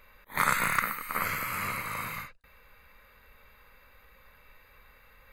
A voice sound effect useful for smaller, mostly evil, creatures in all kind of games.
arcade, creature, fantasy, game, gamedev, gamedeveloping, games, gaming, goblin, imp, indiedev, indiegamedev, kobold, minion, RPG, sfx, small-creature, Speak, Talk, videogame, videogames, vocal, voice, Voices